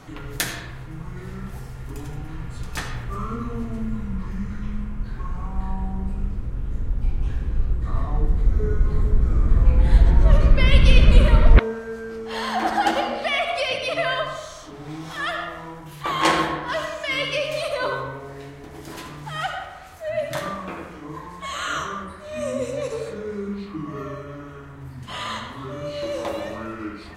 This sound is a mix of others sounds and the male voice is me. made this as a possible soundtrack to a vid I'm thinking of.
11linda (username on here and other websites)
Ashley Eddy (Real name).
336660__chrillz3r__door-metal-opening-and-closing
342566__inspectorj__sewer-soundscape-a
130855__djmastah__cold-cave-a
207861__11linda__lost-confused-hello
216792__klankbeeld__dressmaker-140201-0037
336598__inspectorj__footsteps-concrete-a
364797__11linda__horror-locked-in-scared-female